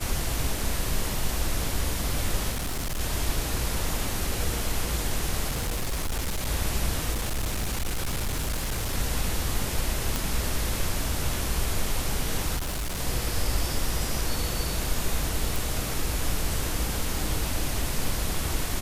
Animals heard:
Black-throated Green Warbler